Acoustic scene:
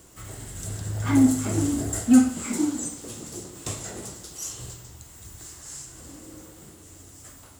elevator